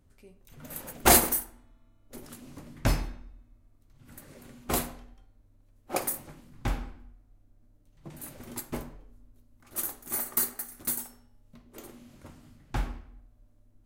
Opening and closing a drawer full of cutlery.
fork, knife, metal, spoon